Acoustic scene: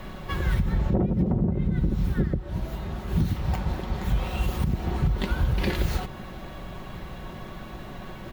residential area